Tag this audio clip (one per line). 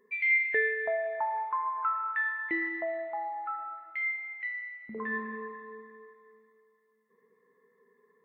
instrumental
music-box
classical